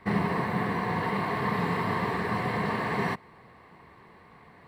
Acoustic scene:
street